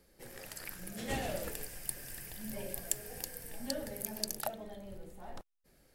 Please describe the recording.
This is the sound of a water fountain with a little bit of background noise.